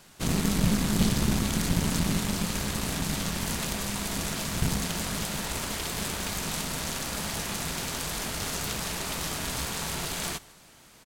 Field recording of heavy, fat rain with not much wind. Three or more really loud distant lightning strikes and rolling thunder. Southeast Louisiana.